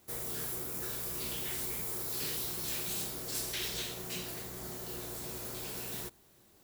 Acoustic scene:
restroom